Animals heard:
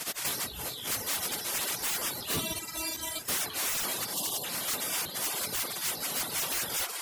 Eurasian Skylark